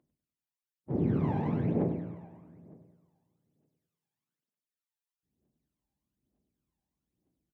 evil breath 3
Sound of a large creature breathing, atmospheric.